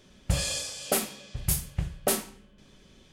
A short recording, crash and then 1/4 hi-hat hiphop style beat. Loopable.
Recorded using a SONY condenser mic and an iRiver H340.